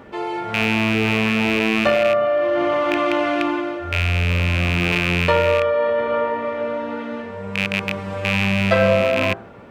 Put together a quick loop in Ableton Live. Goal was to create a loop that had only 2 instruments, had a warm feeling, and had heroic or memorial feel to it. I don't think I'm too happy with it, hope you'll find better use for it than I will..